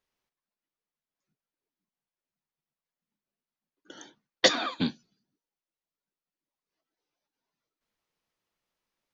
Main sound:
cough